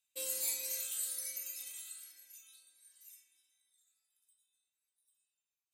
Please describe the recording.
3.15.16 - Peaceful Melody
A short composition that can be used as a peaceful fairy tale melody.
clarinet, fairytale, garageband, harp, instrumental, melody, music, peaceful, strings